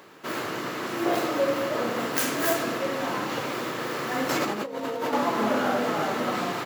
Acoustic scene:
crowded indoor